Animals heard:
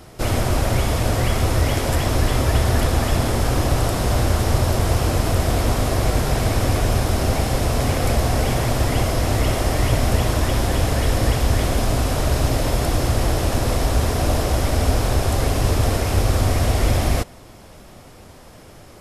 Northern Cardinal